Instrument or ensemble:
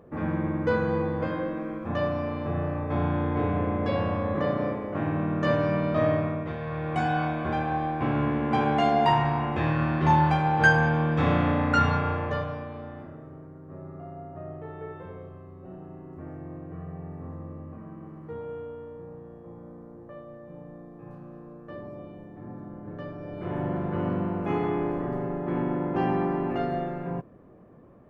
solo piano